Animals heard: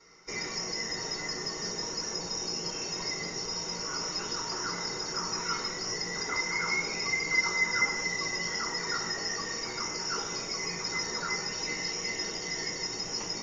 Black-faced Antthrush, Dusky-capped Greenlet, Goeldi's Antbird, Gray-fronted Dove, Hauxwell's Thrush, Rufous-fronted Antthrush, Thrush-like Wren